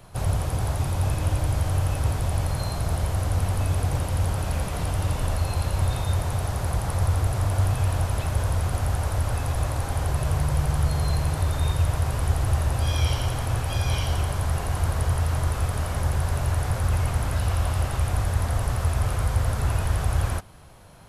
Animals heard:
Black-capped Chickadee, Blue Jay